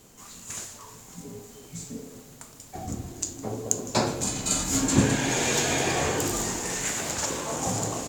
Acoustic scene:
elevator